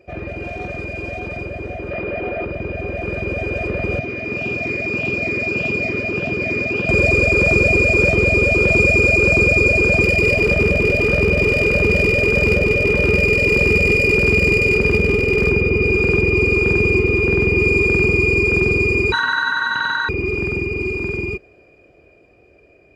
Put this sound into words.
This sound was created using three Korg Monotrons (Original, Duo and Delay) with the help of a Behringer V-amp2 for FX and feedbacks. All the sounds were manipulated in real-time, no post-processing was done to the track. Ideal for sampling and create new SFX or for ambiances. The title correspond to the date when the experiment was done.
Movie, Free, Cinematic, Dark, Spooky, Ambiance, Ambient